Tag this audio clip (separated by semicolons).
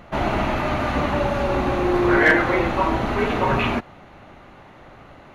field-recording; subway; ttc